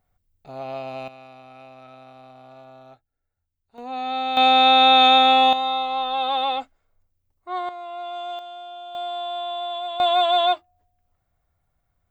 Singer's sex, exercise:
male, long tones